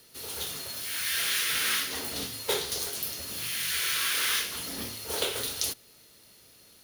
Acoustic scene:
restroom